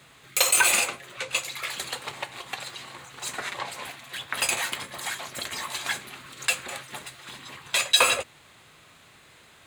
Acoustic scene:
kitchen